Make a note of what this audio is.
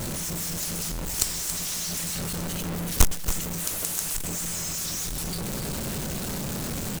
wood break small 2
Small batch of popsicle sticks being broken. Second recording.
break, breaking-sticks, breaking-wood, popsicle, snap, sticks, wood, wood-snap